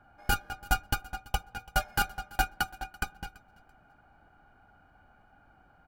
FunkySynth Pizz-sequence-stabs 143bpm
Sinister synth sequence, consist in stabs with short decay producing a pizzicato-like sound.
2 bar, 143 bpm
The sound is part of pack containing the most funky patches stored during a sessions with the new virtual synthesizer FM8 from Native Instruments.
abstract, alert, electro, funk, funky, lead, loop, movie, percussive, rhythym, riff, score, sequence, soudtrack, soundesign, suspence, synth, synthesizer, talkbox, tense